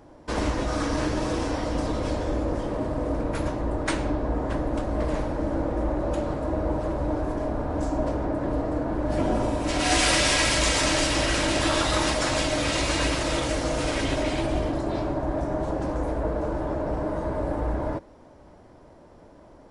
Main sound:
ship or boat